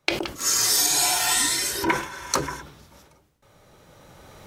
MAC LABS CD TRAY 012
We were so intrigued by the sound that we felt we had to record it. However, the only mics in our collection with enough gain to capture this extremely quiet source were the Lawson L251s with their tube gain stage. Samples 15 and 16, however, were captured with a Josephson C617 and there is a slightly higher noise floor. Preamp in all cases was a Millennia Media HV-3D and all sources were tracked straight to Pro Tools via Frontier Design Group converters. CD deck 'played' by Zach Greenhorn, recorded by Brady Leduc.